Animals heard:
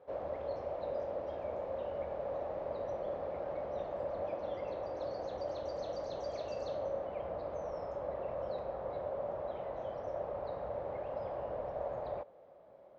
Gray Catbird, Ovenbird